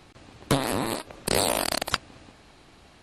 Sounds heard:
fart